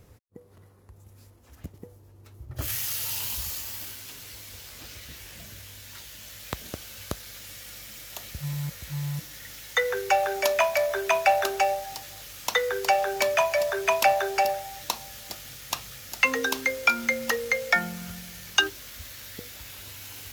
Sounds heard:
light switch, phone ringing, running water